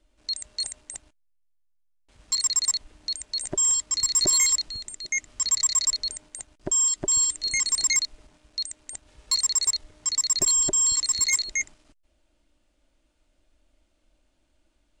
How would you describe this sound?
Great kazoo pointed at folder with the pack: Mc Donalds Happy Meal Handheld Electronic NBA Game Sounds by AMPUL, tried to select remix only showed latest uploads and downloads?